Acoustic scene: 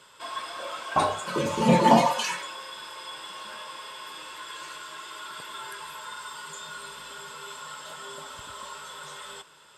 restroom